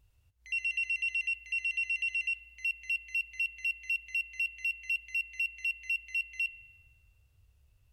The beep tones my old pager makes when it is turned on. There are a couple 'boot up' beeps followed by the 'low battery' warning beeps. I needed some of this sound to use in a theatrical production [ A New Brain ]. I recorded it on my laptop computer using a cheep condenser mic and Audacity.
beeps, electronic, pager, beeper, beep